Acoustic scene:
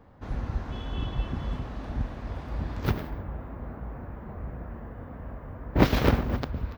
street